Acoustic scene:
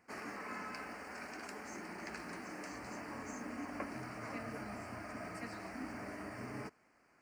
bus